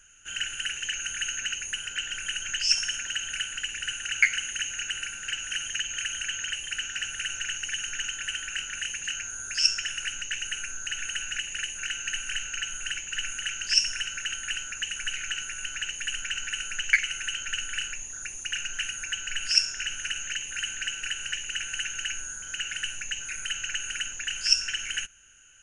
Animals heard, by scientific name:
Dendropsophus minutus, Leptodactylus podicipinus, Pithecopus azureus